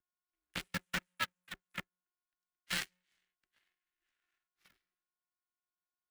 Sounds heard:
giggle, laughter, human voice